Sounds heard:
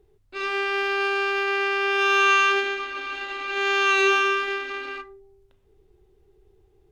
bowed string instrument, musical instrument, music